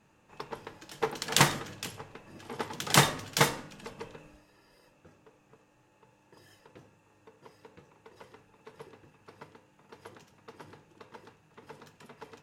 Using a spring hammer in a smithy.
metal, Roland, spring